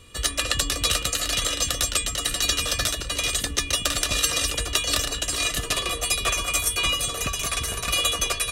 Dragging a Fire Poker 2
A fire poker being dragged along a busy street.
scratching, grinding, pulling, brush, scratch, push, grind, scraped, file, brushing, scrape, filing, scraping, pushing, fire-poker, pull, drag